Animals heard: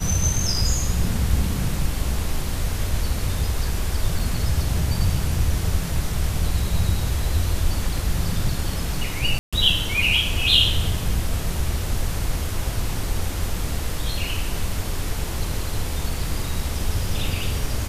Black-throated Green Warbler, Red-eyed Vireo, Scarlet Tanager, Winter Wren